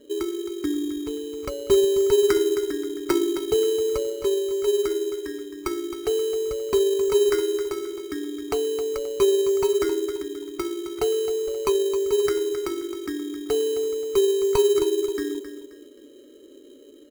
Kalimba (easy melody 3)
A cheap kalimba recorded through a condenser mic and a tube pre-amp (lo-cut ~80Hz).
Tuning is way far from perfect.
thumb-piano, kalimba, melody, piano, african, instrument, thumb, loop, ethnic